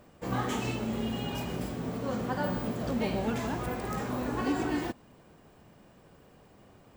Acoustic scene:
cafe